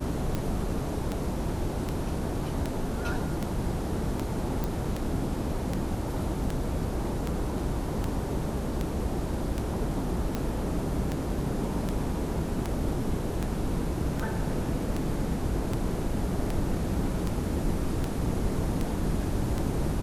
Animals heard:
Canada Goose